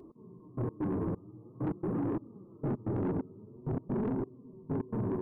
Deep Ambience
I suppose you could say this is a bit science-fictiony. Kinda like background noise if you were alone in an abandoned space station or starship with the sound of machines and whatnot around you.
And as an added bonus, it is a perfect loop.
Recorded with a Yescom Pro Studio Condenser Microphone using my own voice.
Used Audacity for editing.
- A Proud Australian
deep, sci-fi, ambience, dark, atmosphere